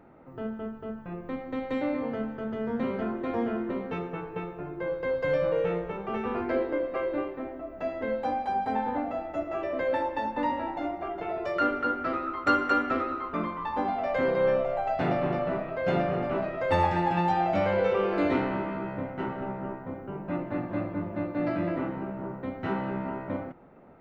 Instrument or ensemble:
solo piano